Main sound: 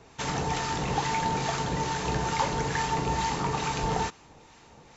pump